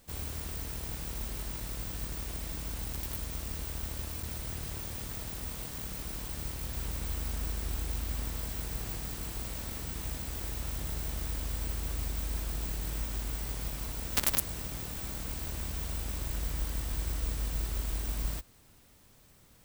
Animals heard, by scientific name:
Poecilimon chopardi